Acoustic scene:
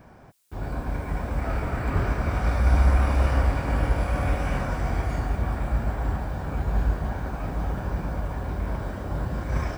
residential area